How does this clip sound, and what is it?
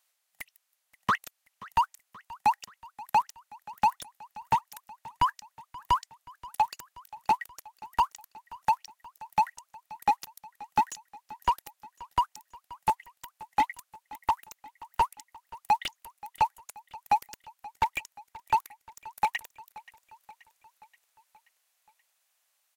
Drips rapid
Drops of water falling at a somewhat rapid rate into a 2-cup glass measuring container with some water accumulated in it. Some background noise remains but has been reduce to a low level -- just add your own filtering and ambience or reverb. Seamless loop.
drip, dripping, drop, faucet, kitchen, loop, plop, splash, water